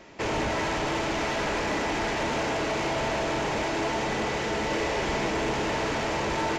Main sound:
fan